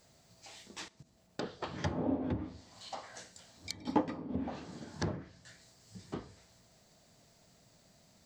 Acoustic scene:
kitchen